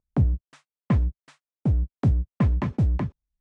A straight up ambient beat that can be used in chillbeat productions as well.